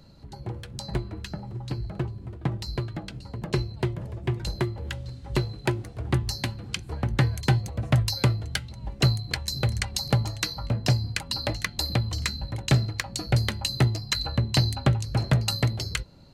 Trash drumming at Sark Roots Festival 2016 (pt9)
Trash drumming at Sark Roots Permaculture Festival 2016.
Recording of a set of interesting recycled objects mounted on scaffolding in the middle of the festival site. Recorded whilst festival was in full swing around the wildly improvising (mostly) amateur drummers on Saturday night
Recorded with a Tascam DR-40 portable recorder. Processing: EQ, C6 multi-band compression and L3 multi-band limiting.
Drumming, Festival, Roots, Sark, Trash